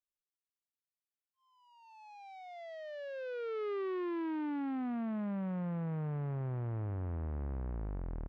Moog Theremin Sweep
Moog Theremin recorded sweep.
Moog, Sweep, Fx